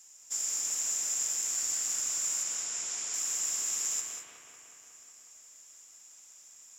Stereo field recording taken at 6:30PM deep in the woods of rural North Carolina on the eastern seaboard of the United States. Largely free of human sounds.